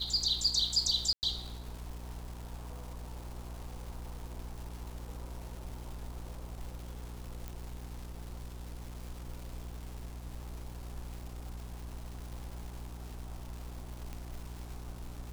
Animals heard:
Ovenbird